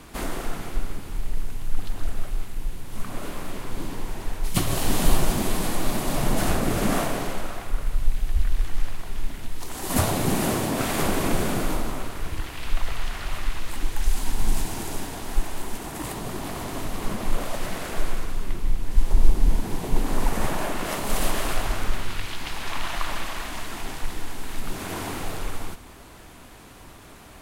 Tropical beach waves on pebbled shore
Waves washing up onto the pebbled shore in St. Croix.
coast, shore, seaside, wave, coastal, waves, sea, water, surf, beach